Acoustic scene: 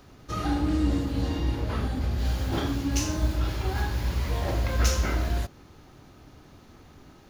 restaurant